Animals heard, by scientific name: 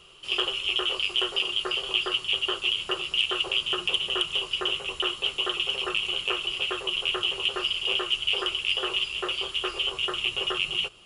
Boana faber, Dendropsophus minutus, Elachistocleis bicolor, Sphaenorhynchus surdus